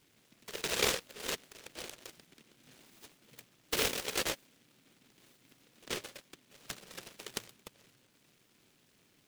Shoveling snow at a silet parking lot. Recorded with a Zoom H1.